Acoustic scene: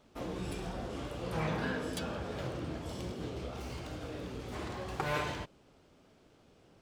restaurant